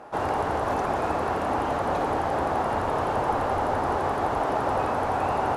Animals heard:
Tufted Titmouse